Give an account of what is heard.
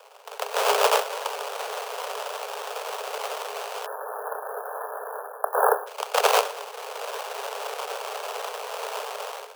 Handling Coins 3
money, coins, hands